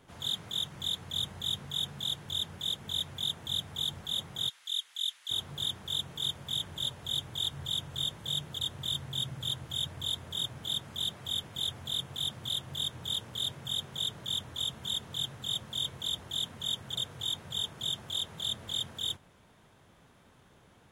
EXT NYC - Cricket in Brooklyn
This is a single cricket next to my building in Williamsburg Brooklyn, NYC. This was recorded at night with some ambient traffic sound. Loud, clear cricket sound.
Recorded with Shure MV88 in Mid-side, converted to stereo. Cricket is slightly off center to the L side.
ambience, city, night, background, BK, field-recording, NYC, atmos, Brooklyn, New-York, ambiance, Cricket, atmosphere, ambient, background-sound, traffic